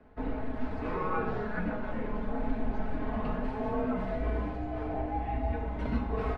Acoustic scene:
crowded indoor